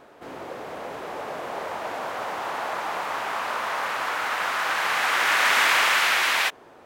Lunar Uplifter FX 3
For house, electro, trance and many many more!
fx, lunar